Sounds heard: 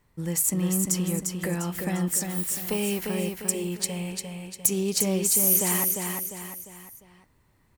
female speech and woman speaking, speech, human voice